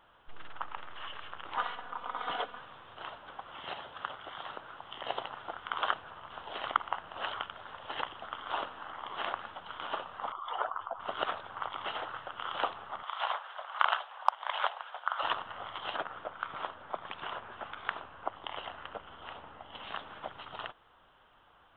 hiking gravel and dried leaves
Footstep sound on gravel road with dried leaves.